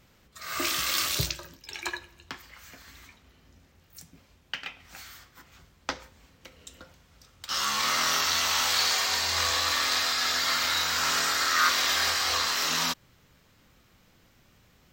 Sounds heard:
running water